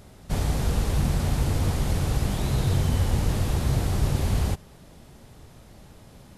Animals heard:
Eastern Wood-Pewee